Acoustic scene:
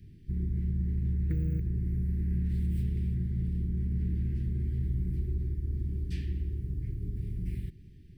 elevator